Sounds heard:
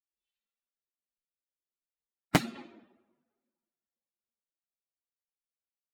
fireworks, explosion